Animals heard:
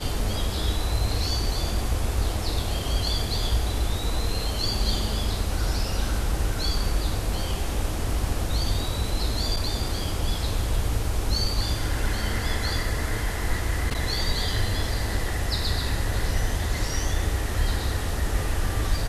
American Goldfinch, Eastern Wood-Pewee, Pileated Woodpecker